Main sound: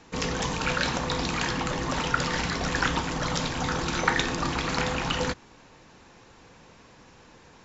pump